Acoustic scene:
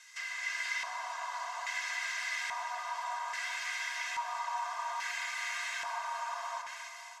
restroom